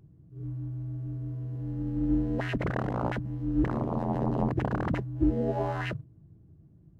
sound of my yamaha CS40M analogue
sound, fx, synthesiser, sample